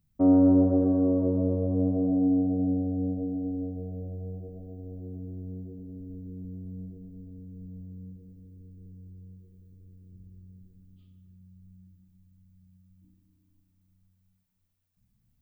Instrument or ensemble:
folk harp